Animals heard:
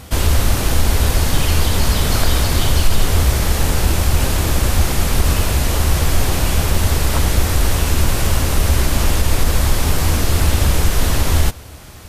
Ovenbird